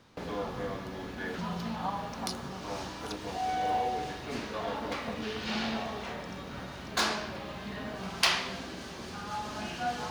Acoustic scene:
crowded indoor